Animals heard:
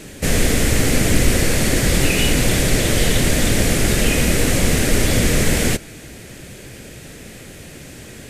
Ovenbird, Red-eyed Vireo